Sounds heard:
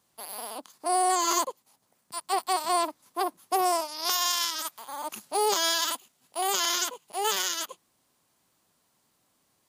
crying and sobbing, human voice